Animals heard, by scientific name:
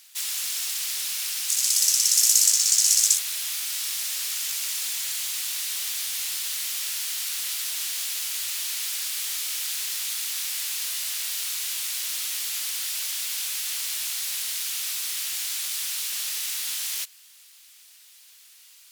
Chorthippus biguttulus